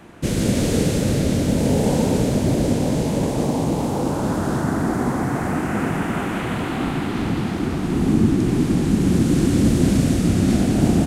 Ocean waves rolling, roaring and breaking on the vast Reynis Beach (near Vik, S Iceland). Shure WL183, FEL preamp, Edirol R09 recorder